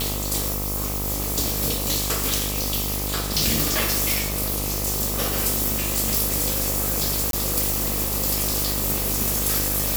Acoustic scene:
restroom